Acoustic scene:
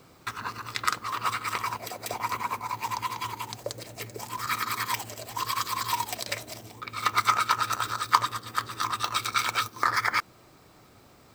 restroom